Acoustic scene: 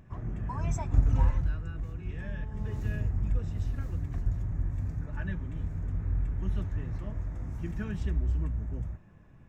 car